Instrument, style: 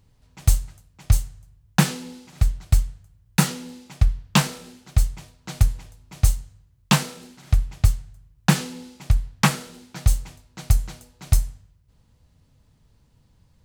drum kit, hiphop